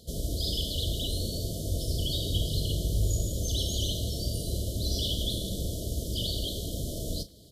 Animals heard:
American Crow, Brown Creeper, Eastern Wood pewee, Hermit Thrush, Red-eyed Vireo